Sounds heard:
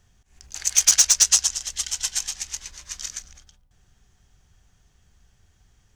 rattle, rattle (instrument), percussion, musical instrument, music